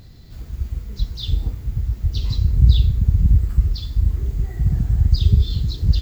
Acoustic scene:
park